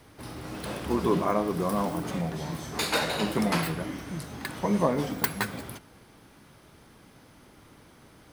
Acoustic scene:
restaurant